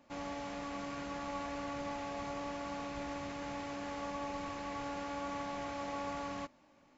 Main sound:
fan